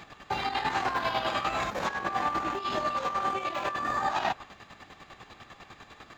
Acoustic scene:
cafe